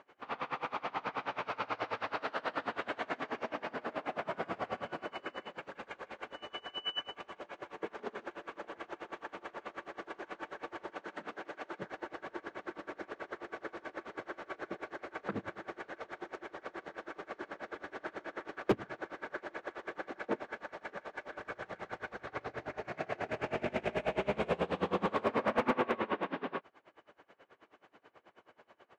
Mercedes Benz 200 D, taxi approaches, stops, passenger leaves, taxi leaves // Mercedes Benz 200 D taksi lähestyy, pysähtyy, matkustaja poistuu, taksi lähtee
Mercedes Benz 200 D, mersu. Lähestyy, pysähtyy, tyhjäkäyntiä, matkustaja jää kyydistä, auton ovet, auto lähtee ja etääntyy.
Paikka/Place: Suomi / Finland / Vihti
Aika/Date: 1985
auto, car, diesel, diesel-auto, field-recording, finnish-broadcasting-company, Mecedes-Benz, taksi, taxi